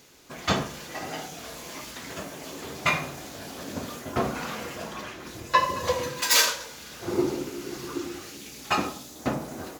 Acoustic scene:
kitchen